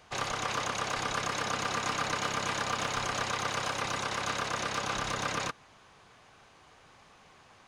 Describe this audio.
It's a sound of a big motor, who never ends.
fuel, grande